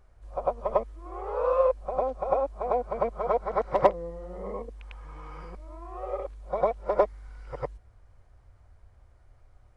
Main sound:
laughter